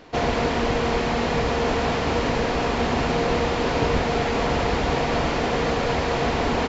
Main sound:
fan